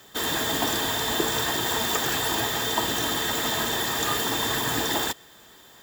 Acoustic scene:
kitchen